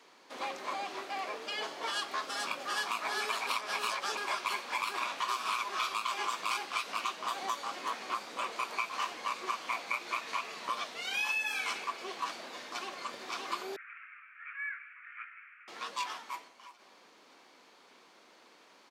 Flamenco de Cuba 01
Calls of a small group of American Flamingo (Flamenco de Cuba, scientific name: Phoenicopterus ruber) and ambient sounds of the zoo.
animals, Barcelona, Birds, field-recording, Flamenco, Spain, Zoo, ZooSonor